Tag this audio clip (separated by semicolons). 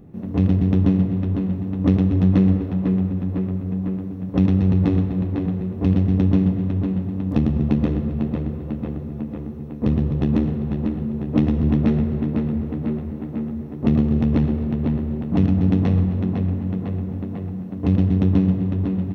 action; foreboding; mysterious; mystery; Ominous; pulsating; strings; suspense; Suspenseful; swelling; tense; tension; thriller